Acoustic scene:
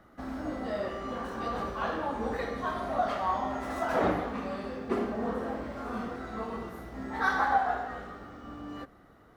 crowded indoor